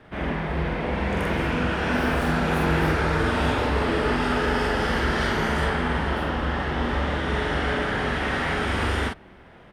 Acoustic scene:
street